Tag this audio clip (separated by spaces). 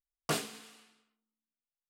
snare 1-shot velocity drum multisample